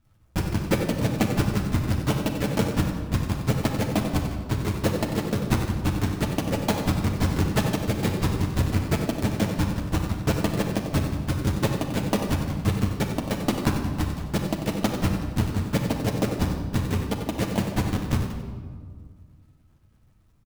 16 Bar Guitar Strum at 88bpm
(use PO-12 018)